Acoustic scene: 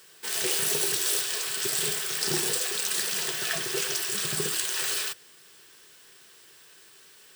restroom